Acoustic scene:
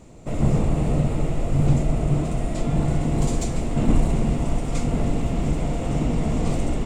subway